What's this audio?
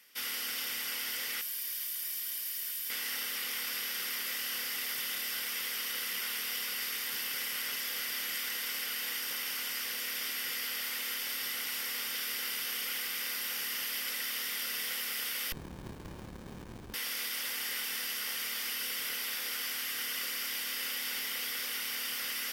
cassette voicerecorder play mechanical turning gringing buzz4
voicerecorder, turning, gringing, cassette, play, mechanical, buzz